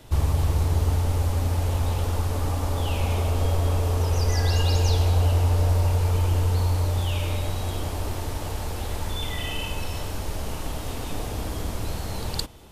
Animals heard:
Chestnut-sided Warbler, Eastern Wood pewee, Veery, Wood Thrush